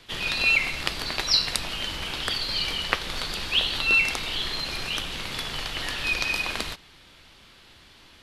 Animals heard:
Iiwi